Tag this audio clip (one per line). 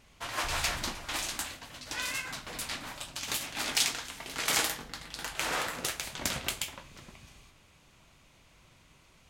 food
serving
cat